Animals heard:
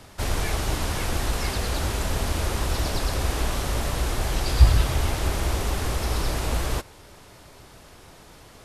American Goldfinch, White-breasted Nuthatch